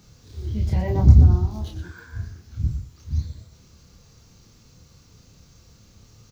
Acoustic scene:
park